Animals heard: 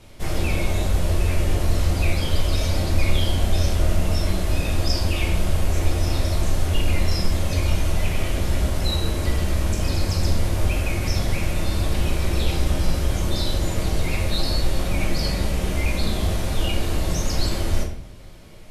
Gray Catbird